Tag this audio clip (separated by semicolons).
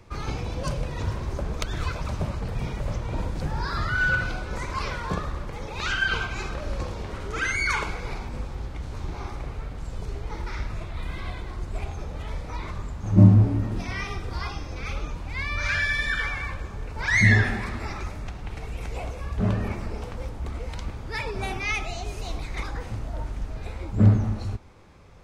scream; Bergen; screaming; Norwegian; Elemtentary; School; Norway; bell; shouting; play; kindergarten; school-yard